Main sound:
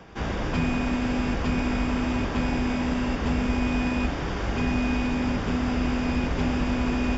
slide rail